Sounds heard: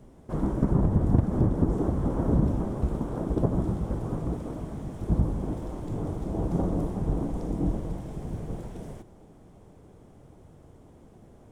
thunder, rain, water, thunderstorm